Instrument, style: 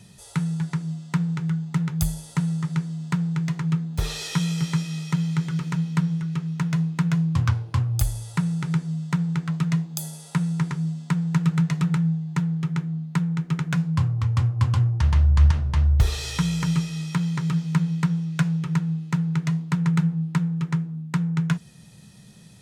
drum kit, jazz